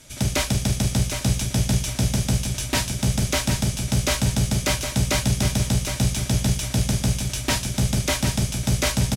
amen loop 2
amen, drum, loop